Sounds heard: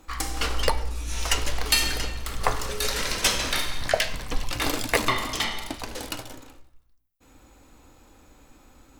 cutlery and silverware, dishes and pots and pans, domestic sounds and home sounds